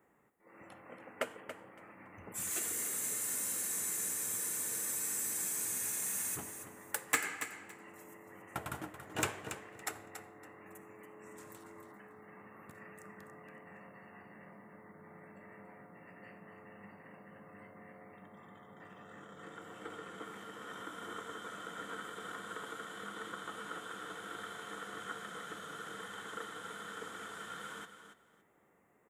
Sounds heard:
coffee machine, running water